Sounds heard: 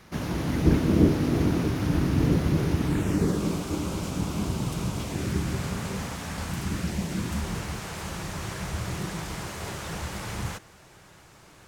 thunder, rain, thunderstorm, water